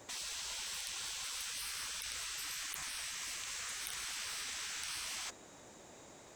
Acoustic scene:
subway station